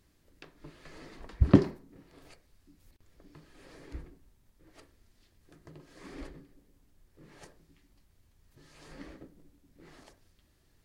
Leaning on Counter
A body rubbing against a wooden table with arms hitting intermittently.
body, table, movement, lean, counter, against